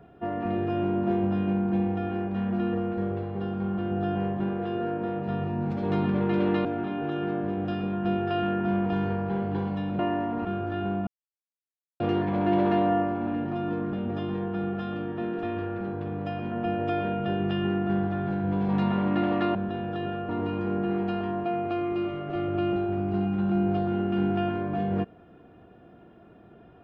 Electric mandocello drone in Gm
An electric mandocello drone in the key of G minor
Mandocello plays the chord of Gm
Performed on an Eastwood "Warren Ellis" series electric mandocello
Can be layered with the other drones in this pack for a piece of music in Gm
drone, electric-mandocello, G-minor, mandocello